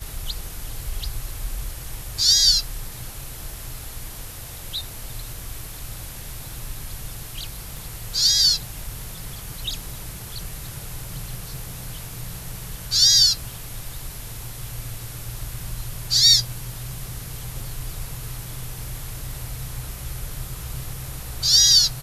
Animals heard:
Hawaii Amakihi, House Finch